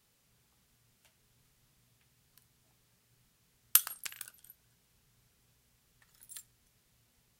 Lower velocity strikes to emphasize the falling glass sound and not so much the spray into the blast screen behind. Also less percussive pulse from the gun itself. I tried all different angles on microphone to give different perspectives since I am stuck with mono for now... that's monophonic.